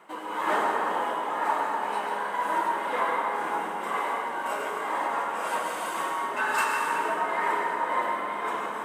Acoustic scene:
restaurant